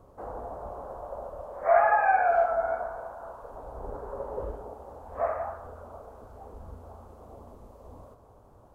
Early one cold December morning, this coyote woke me. This recording is the third and final taken, and was recorded from the front door, facing the hill from which the coyote sang. Immediately after this recording, some dogs chased the coyote away. Amplified and edited for noise in Audacity.